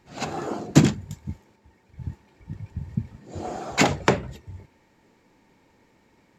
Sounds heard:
wardrobe drawer open close